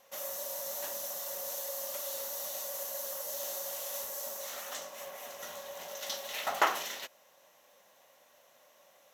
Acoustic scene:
restroom